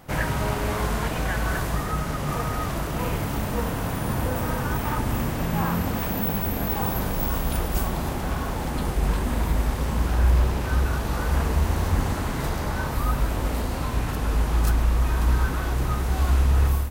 Traffic and a voice from a speaker in the street.
20120215